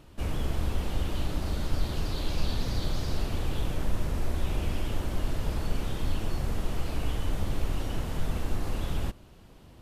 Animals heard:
Black-throated Green Warbler, Ovenbird, Red-eyed Vireo